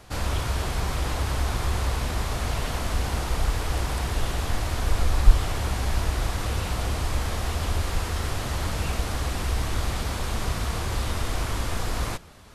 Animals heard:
Red-eyed Vireo